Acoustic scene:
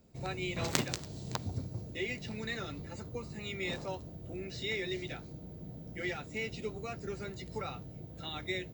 car